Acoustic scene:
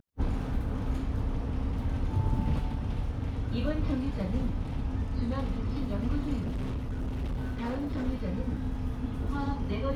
bus